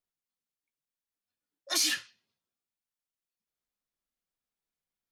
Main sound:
sneeze